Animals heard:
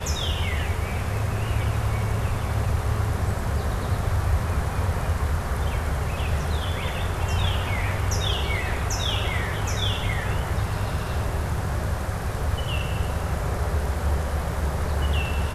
Baltimore Oriole, Northern Cardinal